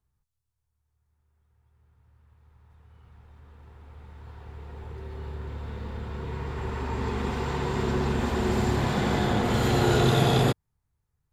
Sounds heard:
vehicle